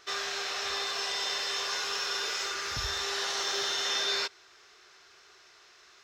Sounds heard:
vacuum cleaner